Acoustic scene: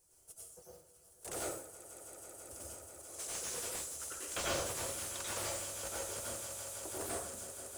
kitchen